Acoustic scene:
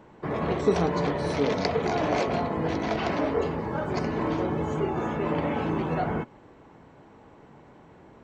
cafe